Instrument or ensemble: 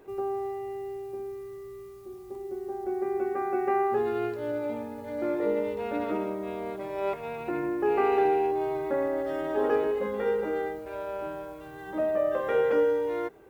accompanied violin